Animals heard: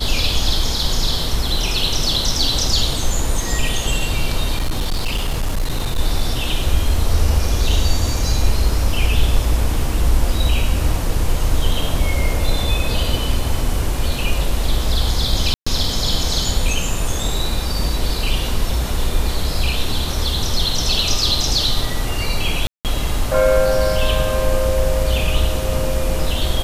Blackburnian Warbler, Hermit Thrush, Northern Parula, Ovenbird, Red-eyed Vireo, Winter Wren